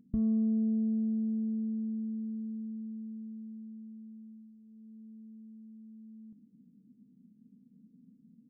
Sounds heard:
bass guitar, guitar, plucked string instrument, musical instrument, music